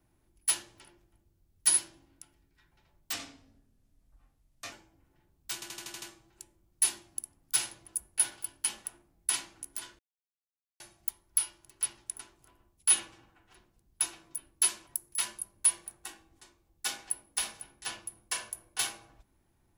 handling some small metal pieces on top of a metal workbench.